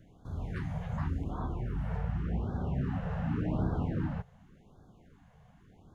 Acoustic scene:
bus